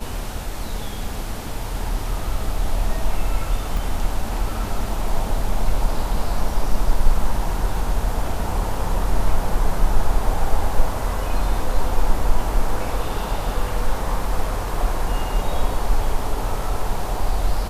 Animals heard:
Common Loon, Hermit Thrush, Northern Parula, Red-winged Blackbird